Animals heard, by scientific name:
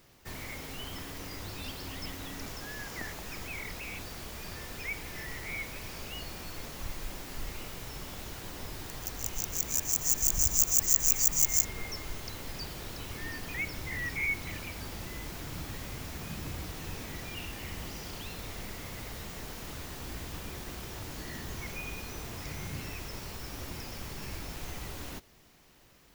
Pseudochorthippus parallelus